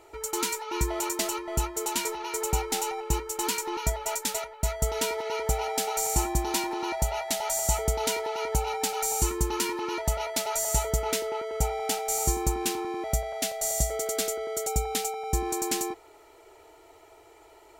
shiz mtton
quick jam on minilogue and tr606
chiptune, dance, electro, electronic, fun, girl, high, high-pitched, improv, loop, minilogue, music, pitched, pop, punk, rave, square, synth, tr606, vocal, vox, wave, weird